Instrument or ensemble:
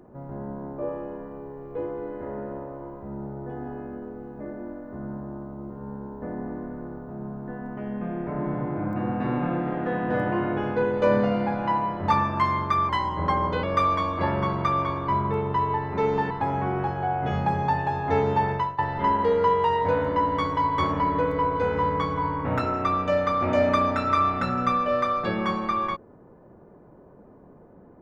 solo piano